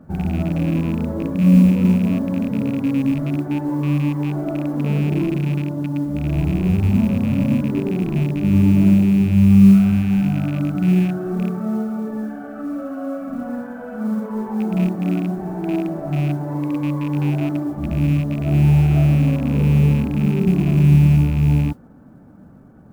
A haunted organ played in a haunted place by a ghost in a haunted key of D major. The key is haunted because each note has a little bit of detuning so it might not be well suited for every D major western-music composition.
Organ created and processed in the Venom Audio Synthesizer. Recorded in Sony Sound Forge 10.